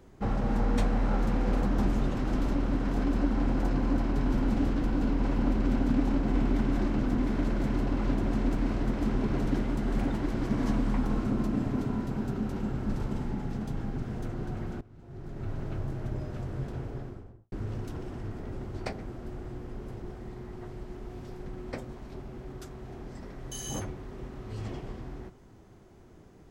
polish tram 105N
105n, streetcar, tram